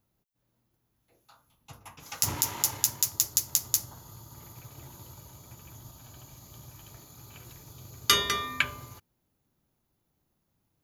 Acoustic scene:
kitchen